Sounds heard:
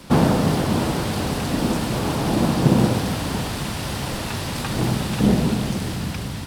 thunder, rain, water, thunderstorm